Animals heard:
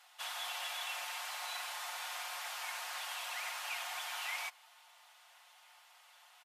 Black-capped Chickadee, Rose-breasted Grosbeak, Veery